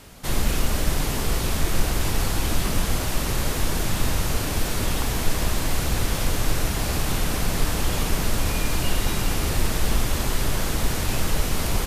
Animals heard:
Hermit Thrush